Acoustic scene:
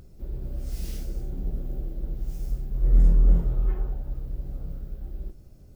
elevator